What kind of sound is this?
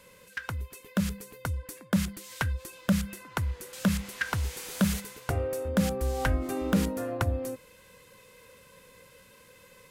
Sea World
My attempt at a short beat. Originally made for a friend. Decided to upload it here as well.